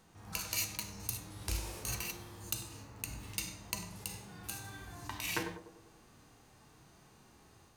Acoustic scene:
restaurant